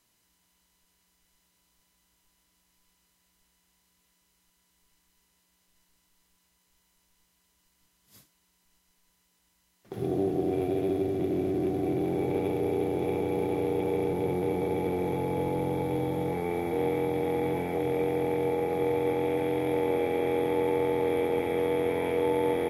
Throat Chakrah Meditation Recording
Just a raw recording I did of myself doing a short throat chakrah meditation.